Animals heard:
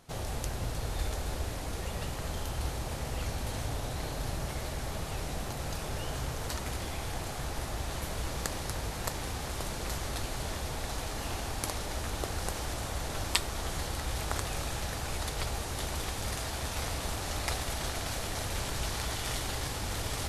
unidentified bird